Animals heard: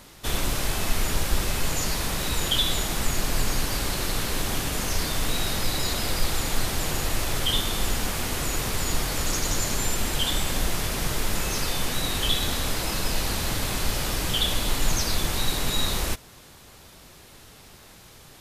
Golden-crowned Kinglet, Mountain Chickadee, Red-breasted Nuthatch, Western Tanager, Yellow-rumped Warbler